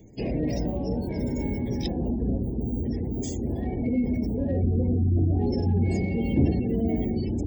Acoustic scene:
cafe